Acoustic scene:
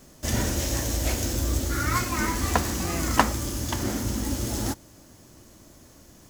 restaurant